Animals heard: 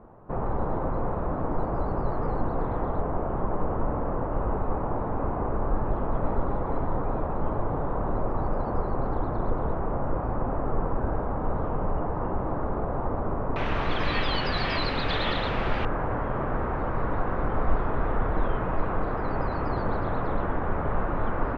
Green-tailed Towhee, Red-breasted Nuthatch, Steller's Jay, Yellow-rumped Warbler